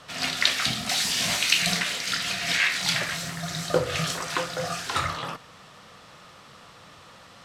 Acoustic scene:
restroom